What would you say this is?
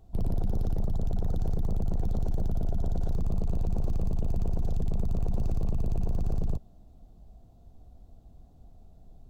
A small sampel and a ton of automation made this weird engine like sound.